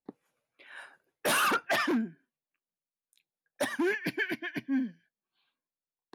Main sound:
throat clearing